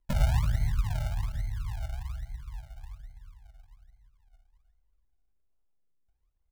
Lots of lows, perhaps inaudible on small speakers. Not quite so "ringy" or gong-like as the original Cinematic Boom, and perhaps better because of that fact. This one has some frequency shaping, especially at the very beginning (first 80 ms) to give a subtle feeling of impact, and has been reverberated for a very smooth decay. This is the 44.1/16 version. Created within Cool Edit Pro.